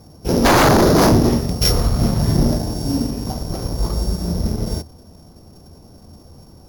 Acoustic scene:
elevator